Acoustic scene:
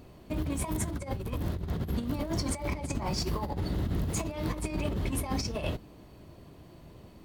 subway